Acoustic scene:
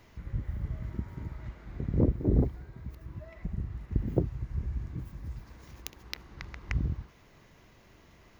residential area